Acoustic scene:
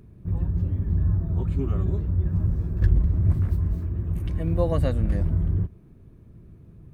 car